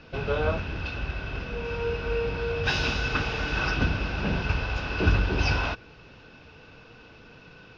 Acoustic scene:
bus